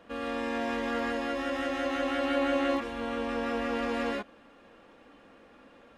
Three or four chords and a little melody (for the background, I guess). Another one with a tweaked (pitch-tuned etc.) cello. Will sometime use this myself, too.